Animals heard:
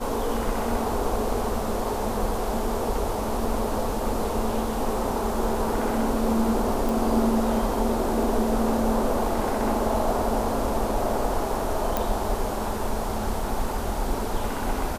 Blue-headed Vireo